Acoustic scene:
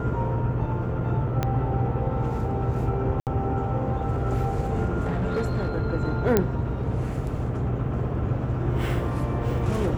bus